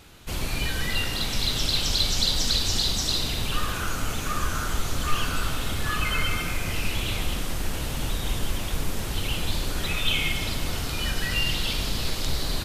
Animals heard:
American Crow, Black-and-white Warbler, Ovenbird, Pine Warbler, Red-eyed Vireo, Wood Thrush